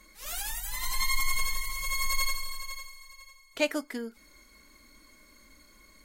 Air-raid klaxon with Japanese (Keikoku) and English warning.
SofT Hear the Quality